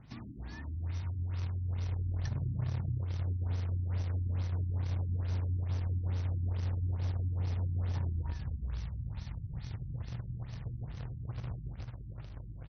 Samsung V40 - 5400rpm - BB
A Samsung hard drive manufactured in 2001 close up; spin up, and spin down.
(sv4002h)
rattle, machine, drive, hdd, disk, hard, motor